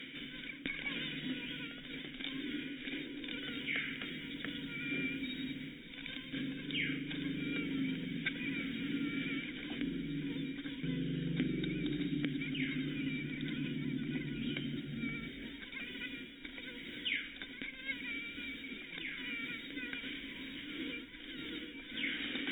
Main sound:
mosquito